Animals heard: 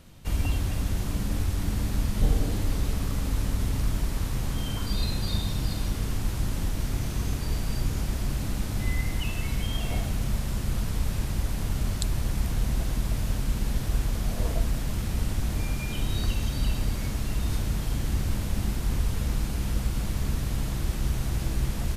Black-throated Green Warbler, Hermit Thrush